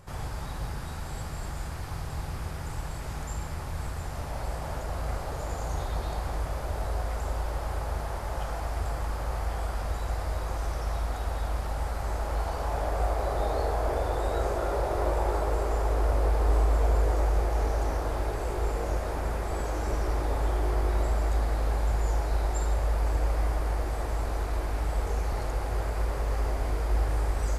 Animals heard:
unidentified bird